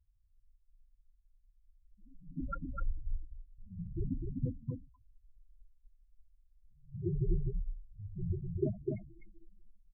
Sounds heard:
drawer open or close, domestic sounds and home sounds